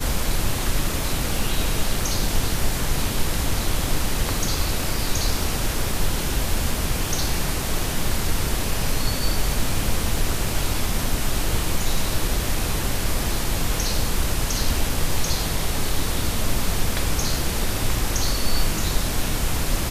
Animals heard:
Black-throated Green Warbler, Least Flycatcher